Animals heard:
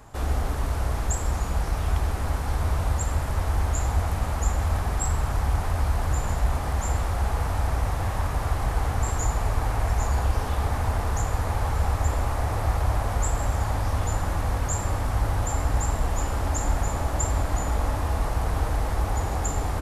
Black-capped Chickadee